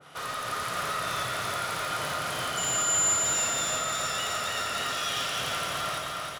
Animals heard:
Blue Jay, Canada Goose